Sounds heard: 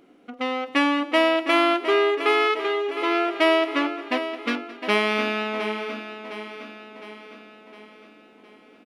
wind instrument and woodwind instrument, musical instrument, music